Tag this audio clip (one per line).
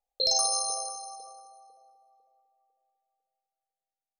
fresh
cute
game
sound
finish
pong
pop
ping
se
sign
click
decide